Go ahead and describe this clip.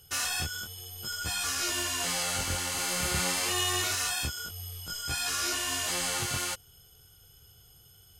A squeeky, industrial sound.
industrial, machine, machinery, noise, robot, robotic, squeeky, weird